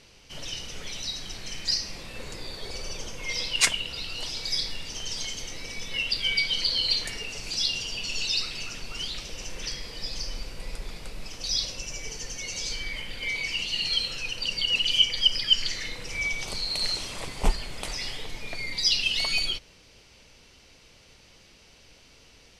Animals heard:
Apapane, Hawaii Creeper, Iiwi, Warbling White-eye